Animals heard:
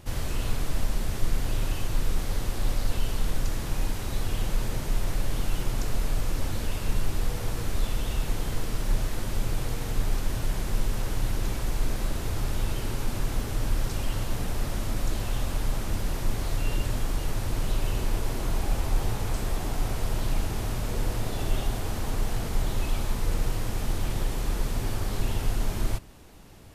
Red-eyed Vireo